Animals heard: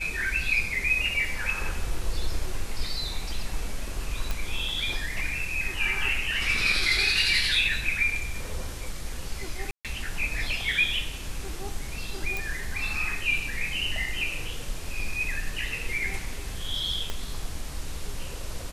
Hawaii Akepa, Red-billed Leiothrix